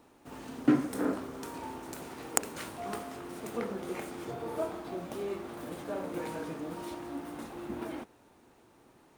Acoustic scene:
crowded indoor